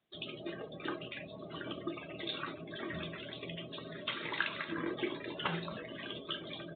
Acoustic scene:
restroom